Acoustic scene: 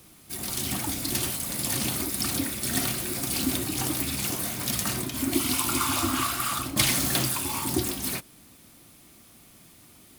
kitchen